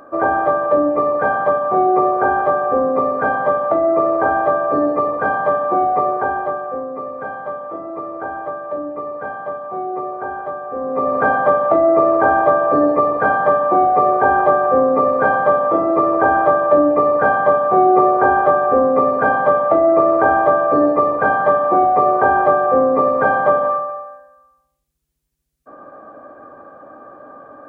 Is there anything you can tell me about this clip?
Piano loops 102 octave long loop 120 bpm
120, 120bpm, bpm, free, loop, music, Piano, pianomusic, reverb, samples, simple, simplesamples